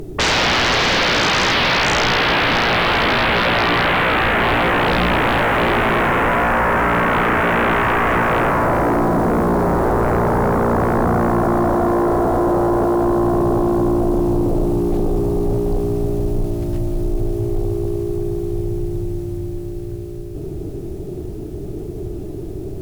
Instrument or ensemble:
grand piano